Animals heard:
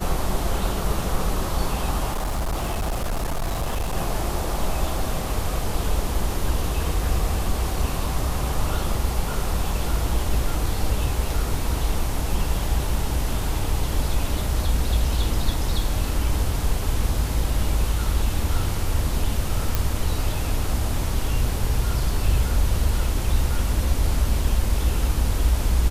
American Crow, Ovenbird, Red-eyed Vireo